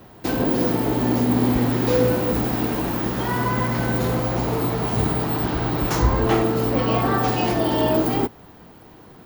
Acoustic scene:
cafe